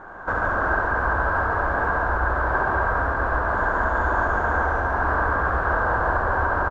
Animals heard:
Downy Woodpecker